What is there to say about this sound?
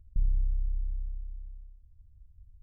Sub Mania 01
SUB BASS SUBBASS
bass, sub, subbass